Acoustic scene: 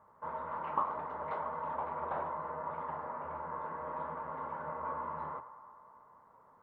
restroom